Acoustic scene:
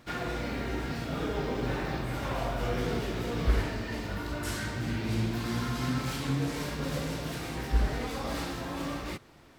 cafe